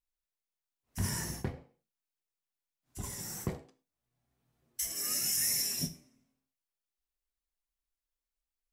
Sounds of a height adjustable chair Recorded and edited in Protools + Roland Quad Capture + AKG CK93 mic.
00:00- Original sounds
00:19- Same sounds but expanded with elastic audio (protools)